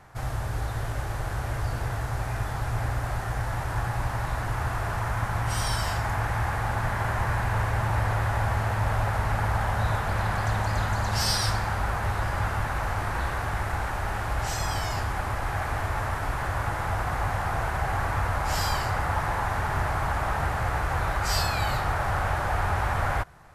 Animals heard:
Gray Catbird, Ovenbird